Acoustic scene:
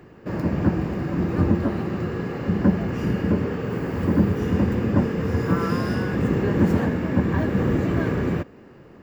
subway